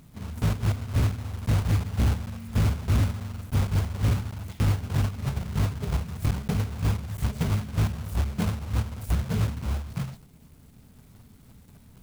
El furruco o furro es un tambor con cuero y una varilla, Suele utilizarse en la música tradicional navideña, así como en la gaita zuliana y los aguinaldos.Tambien se utiliza, en algunos pueblos, en la parranda.está constituido por una caja de madera, cilíndrica y ligeramente cónica, está cubierta por una membrana de cuero seco, vibrante. fijada al tambor con tirantes metálicos, de modo de poder templarla de acuerdo a las necesidades y gusto del intérprete. En el centro de la membrana va fijada una espiga de madera, de poco más de un centímetro de diámetro, cuyo extremo, romo, va engastado en el cuero, y es atado fuertemente por el lado opuesto de la membrana. Dicha espiga de madera, de unos 7 centímetros de longitud, tiene forma cónica, y va aguzada en la punta. Esto tiene por objeto el que en el extremo libre va colocada una varilla de caña, de unos 125 centímetros de longitud.
cuero, furro, Furruco, gaitas, musica, parranda-venezolana, percusion